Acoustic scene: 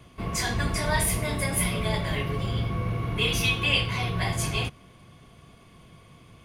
subway